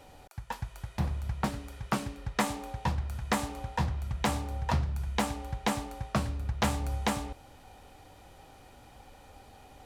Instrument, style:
drum kit, punk